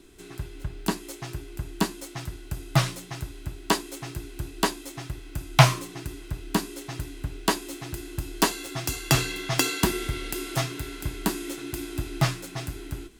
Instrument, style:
drum kit, latin